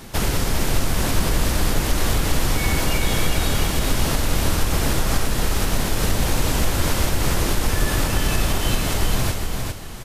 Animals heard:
Hermit Thrush